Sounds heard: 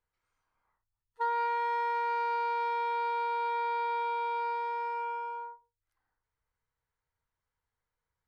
wind instrument and woodwind instrument, musical instrument, music